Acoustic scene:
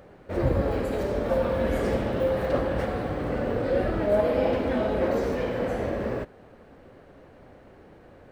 crowded indoor